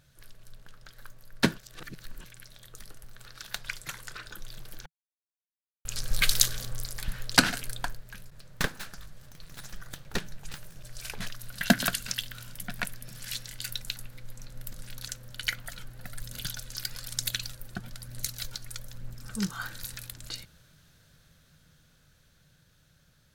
handling raw chicken1
Separating a whole chicken
chicken, juicy, meat, raw, sloshing, squishing